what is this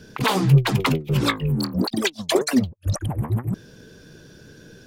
glitch grains midbass 1
freaky, digital, bent, heavy, glitch, midbass, circuit, dubstep, riddim